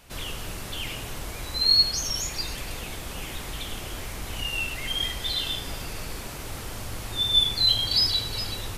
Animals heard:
Hermit Thrush